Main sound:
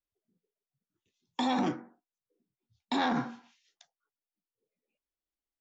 throat clearing